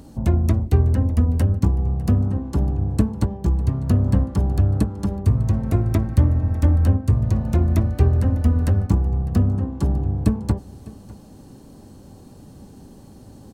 Merx (Market Song)
This is a song designed to augment the bustle of a market, town, or village-center. It is busy, but not intrusive and could be looped.
merchant, theme, video-game-music, video-game, market, fun, background